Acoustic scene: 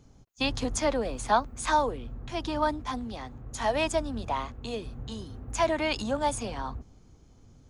car